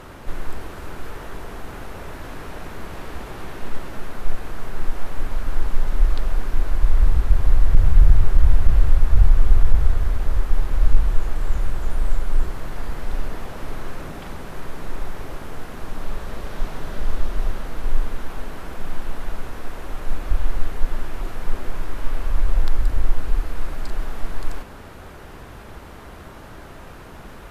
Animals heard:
Blackburnian Warbler